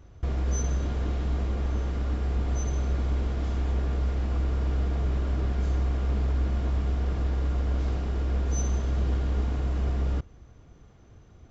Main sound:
fan